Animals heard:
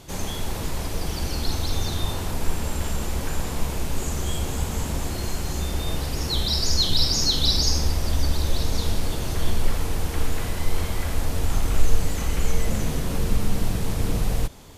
Black-and-white Warbler, Black-capped Chickadee, Blue Jay, Chestnut-sided Warbler, Common Yellowthroat